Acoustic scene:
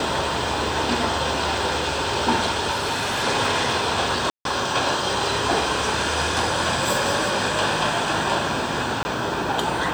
residential area